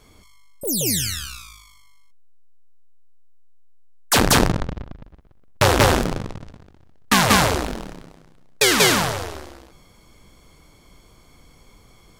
Laser compilation 05
Created using the Korg Electribe 2 (the synth variant) analogue modeling synthesis engine and FX.
If you don't like the busywork of cutting, sorting, naming etc., you can check out this paid "game-ready" asset on the Unity Asset Store:
It's always nice to hear back from you.
What projects did you use these sounds for?
action, arcade, blast, blaster, classic, electronic, fire, game, gun, laser, lo-fi, phaser, retro, science-fiction, Sci-Fi, ship, shoot, shooting, short, shot, simple, space, spaceship, synthetic, video-game, weapon, zap